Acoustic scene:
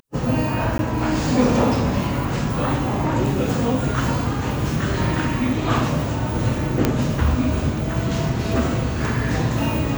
cafe